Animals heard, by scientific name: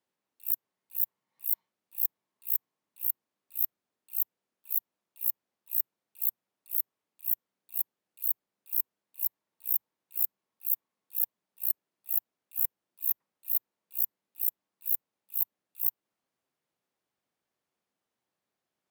Zeuneriana abbreviata